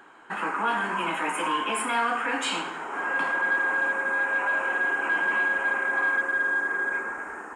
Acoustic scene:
subway station